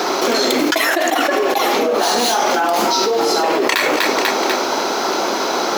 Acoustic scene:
restaurant